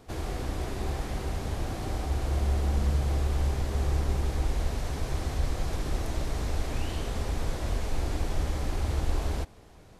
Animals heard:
Great Crested Flycatcher